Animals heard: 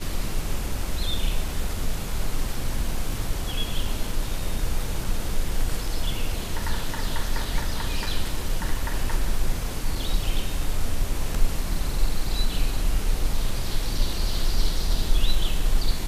Black-capped Chickadee, Ovenbird, Pine Warbler, Red-eyed Vireo, Yellow-bellied Sapsucker